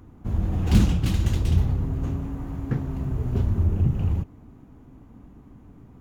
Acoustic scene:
bus